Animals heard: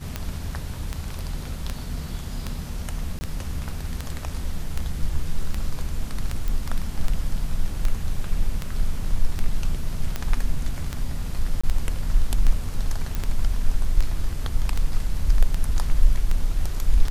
Ovenbird